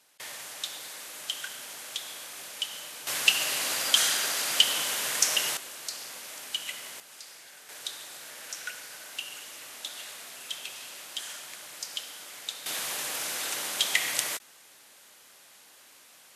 The drops aquaticophone(acuaticófono de gotas) is one of the aquaticophones collection, formed by 8 devices that use real water to run and sound.
water, acuaticofonos, Physics-chemistry-mathematics, campus-gutenberg, water-sounds